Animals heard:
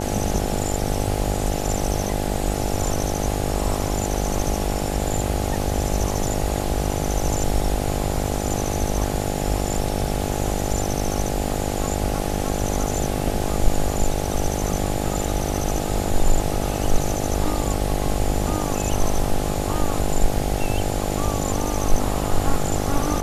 Egyptian Goose